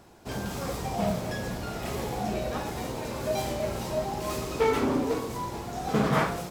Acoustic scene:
restaurant